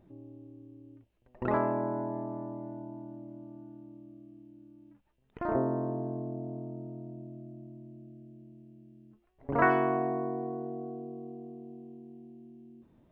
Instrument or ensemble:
electric guitar